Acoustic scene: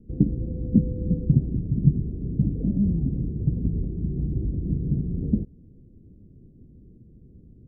bus